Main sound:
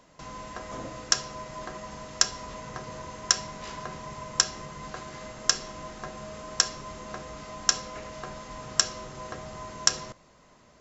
valve